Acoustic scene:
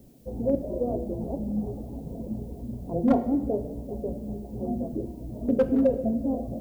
restaurant